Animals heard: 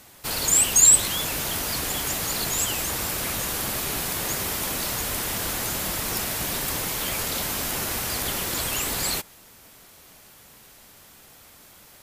Red-cheeked Cordonbleu